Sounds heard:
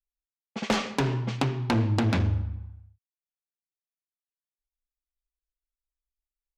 drum, percussion, musical instrument, music